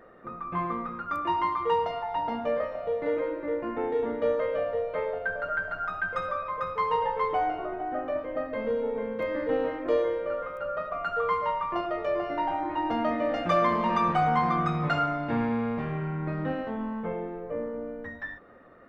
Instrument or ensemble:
solo piano